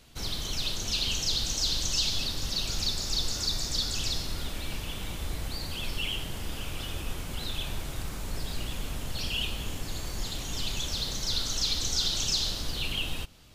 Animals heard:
American Crow, Black-and-white Warbler, Ovenbird, Red-eyed Vireo